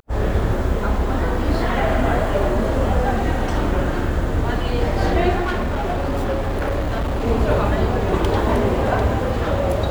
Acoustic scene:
crowded indoor